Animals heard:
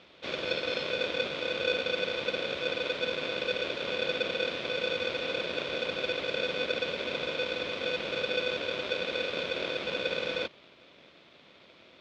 Black-throated Green Warbler